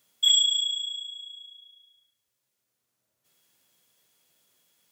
Microwave Ping
Chime noise extracted from a recording of a microwave running. Shorter decay due to noise fade-in after initial chime. Recorded with Voice Record Pro on Samsung Galaxy S8 smartphone and edited in Adobe Audition.
bell, ding, household, kitchen, microwave